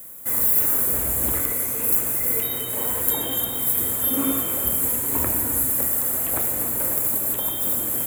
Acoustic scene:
subway station